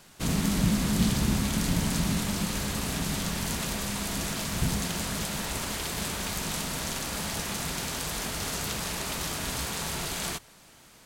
Field recording of heavy, fat rain with not much wind. Three or more really loud distant lightning strikes and rolling thunder. Southeast Louisiana.